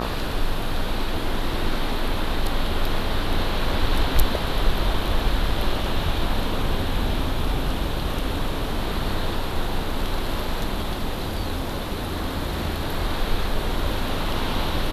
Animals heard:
Hawaii Amakihi